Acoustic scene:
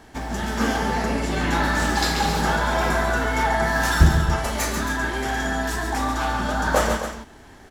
cafe